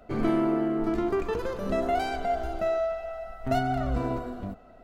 Light acoustic jazz instrumental composition. Rythm and solo guitar.